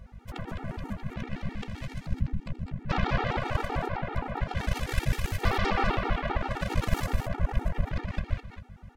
Psychopath Music
Title: Can't control
Genre: Drama
I was experimenting with the worst mode(scale) and it turns out to be the worst lol. Well, uneven scale makes it unique to the psychopath genre.